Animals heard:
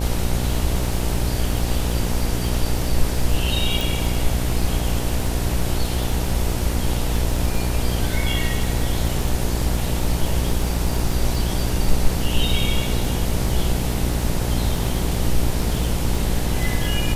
Red-eyed Vireo, Wood Thrush, Yellow-rumped Warbler